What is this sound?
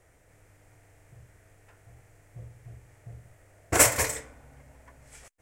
Pop up Toaster
Electric Toaster pops up
Pop, kitchen, toaster, up, boing